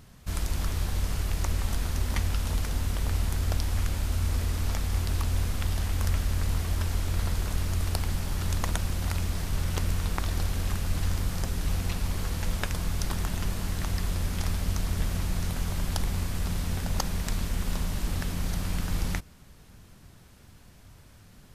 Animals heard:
Mourning Dove